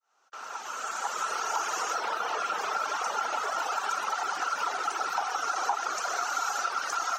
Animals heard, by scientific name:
Magicicada cassini